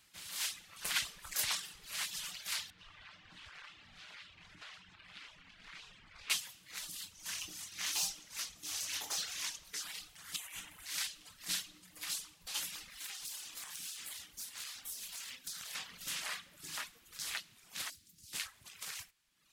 My wife and I walking through a tunnel built for pedestrians at Big Sur Pfeiffer Beach Park.
big-sur, california, national-park, steps, tunnel, walking